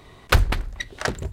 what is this
squeaky door handle close
close, closing, door, handle, squeaky